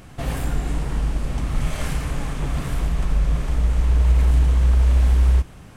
auto int driving Haiti slow speed windows open street sounds cars pass by honks
windows, open, driving, speed, auto, Haiti